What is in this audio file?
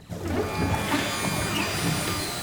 Kirkkovene, nopea soutu / Rowing boat, several, eight pairs of oars, so called churchboat, fast rowing, like rowing race
Kahdeksan airoparin kirkkovene, soutuvene. Kilpasoutua mukana.
Paikka/Place: Suomi / Finland / Vihti
Aika/Date: 03.09.1989
Boating, Field-Recording, Finland, Finnish-Broadcasting-Company, Rowboat, Soundfx, Soutuveneet, Suomi, Tehosteet, Veneily, Vesiliikenne, Yle, Yleisradio